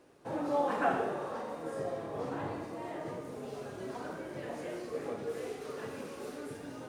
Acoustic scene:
crowded indoor